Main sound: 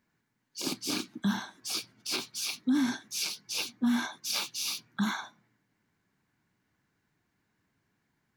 sniff